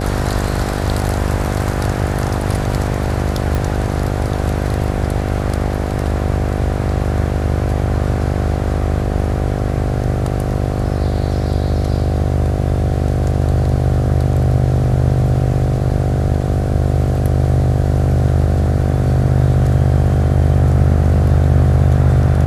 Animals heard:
Common Yellowthroat